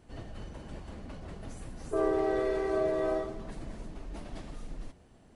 Diesel Locomotive moving-20 cars-whistle blast
Diesel locomotive moving rather slowly with whistle. About 20 cars in tow. Whistle blows nearby and in distance.